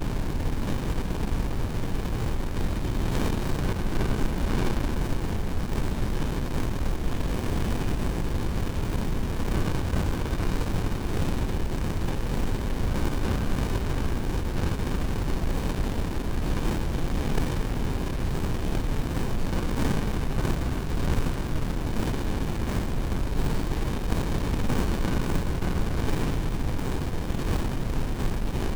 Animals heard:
American Crow, Black-throated Green Warbler, Eastern Wood pewee, Red-eyed Vireo, Unknown Mammal